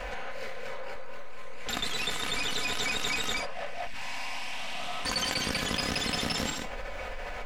2-bar ambient pad with a glitchy foreground that varies slightly in pitch
2-bar, ambient, click, electronic, glitch, industrial, pad, pitched, processed, rhythmic, sound-design